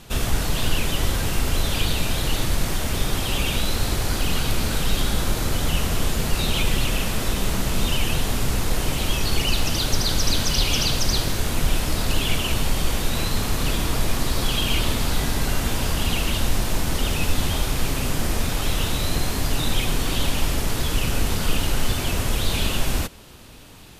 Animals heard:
American Crow, Eastern Wood pewee, Ovenbird, Red-eyed Vireo